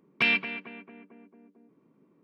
DW GM CHORD
DuB HiM Jungle onedrop rasta Rasta reggae Reggae roots Roots